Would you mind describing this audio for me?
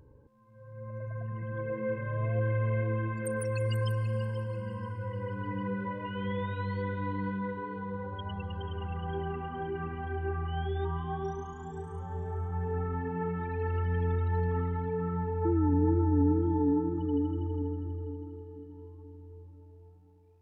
131-ancient-lover-ambient-loop
ambient loop.. 131bpm